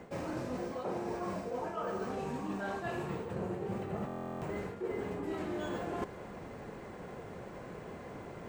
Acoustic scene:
cafe